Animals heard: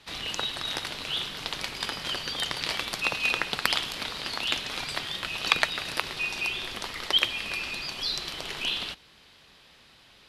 Iiwi